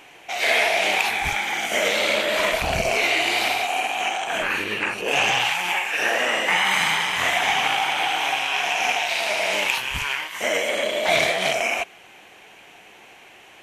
Zombie group 2 (small)
A smaller group of 2 zombies
disease, horror, sound, vocal, zombie